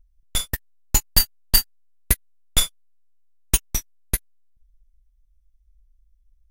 Baby Blanket 0bject count4
An Industrial HIT LOOP thingy! The samples in this are the other Industrial HITS.